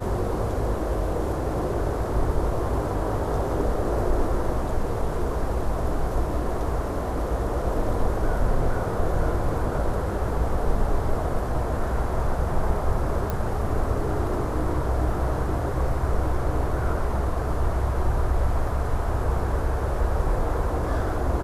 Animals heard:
American Crow